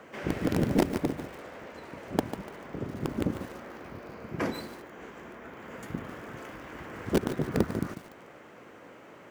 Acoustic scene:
residential area